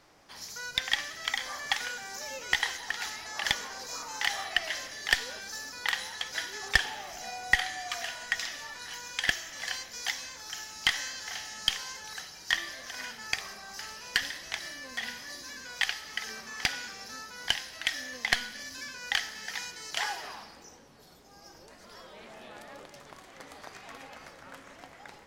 Bastoners de Terrassa
A group of bastoners performing stick-dance accompanied by a gralla through the strees of the district (passacarrer). Sounds of steps, voices, clapsticks and small bells attached to the ankles of their costume. Recorded during the main festivities of Sant Andreu district, 30 nov 2013. Zoom H2.
bastoners, bells, clapsticks, dance, gralla, sonsstandreu, stick